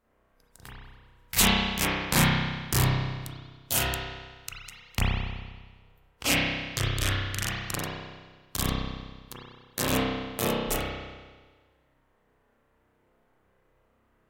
Fabric ripping and tearing